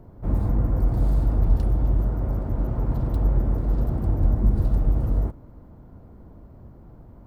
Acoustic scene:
car